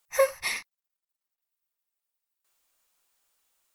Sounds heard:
gasp, breathing, respiratory sounds